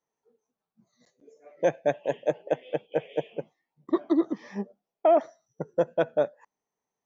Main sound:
laughter